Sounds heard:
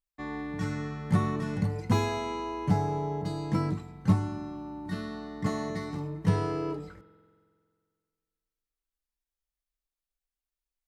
acoustic guitar, strum, guitar, plucked string instrument, musical instrument, music